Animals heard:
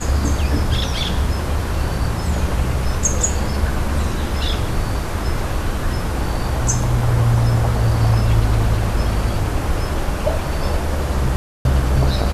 Orange-fronted Parakeet, Rufous-capped Warbler